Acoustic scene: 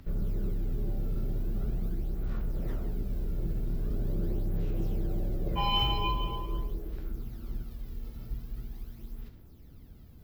elevator